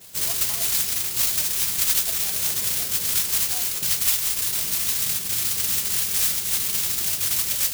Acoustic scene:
car